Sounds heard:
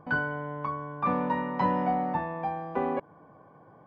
piano, keyboard (musical), musical instrument, music